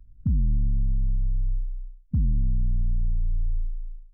if bassdrop
A BassDrop, requested by a user.